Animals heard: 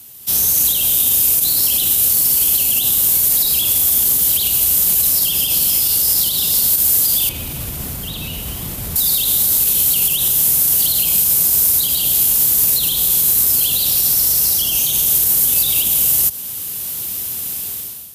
Black-throated Blue Warbler, Black-throated Green Warbler, Ovenbird, Red-eyed Vireo